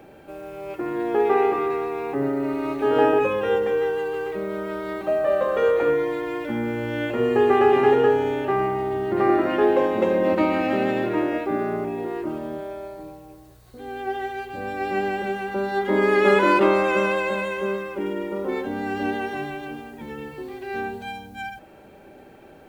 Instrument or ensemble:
accompanied violin